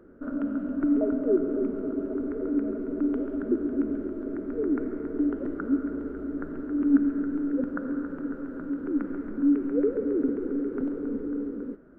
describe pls
hf-7307 110bpm Tranceform!
Another aquatic electronica interlude. Would do well in a worldbeat or chillout song. Made with TS-404.
loop, electro, electronica, interlude, chill